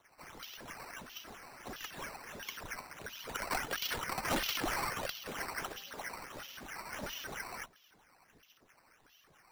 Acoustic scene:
cafe